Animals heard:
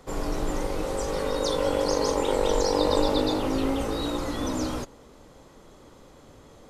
Golden-faced Tyrannulet, House Wren